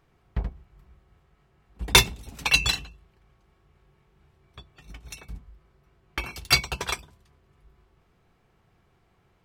dropping a glass wine bottle in a bottle bin
crack, glass, shatter, smash